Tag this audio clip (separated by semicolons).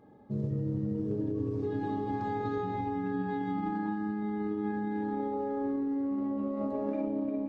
installation; ableton; loop2017